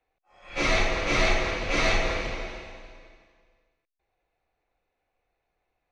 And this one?
Several blasts from a laser gun.
Recording Credit (Last Name):